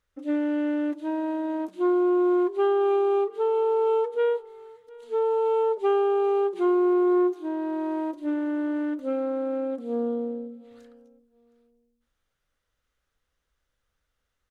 Sax Alto - A# Major
Part of the Good-sounds dataset of monophonic instrumental sounds.
instrument::sax_alto
note::A#
good-sounds-id::6807
mode::major
alto, AsharpMajor, good-sounds, neumann-U87, sax, scale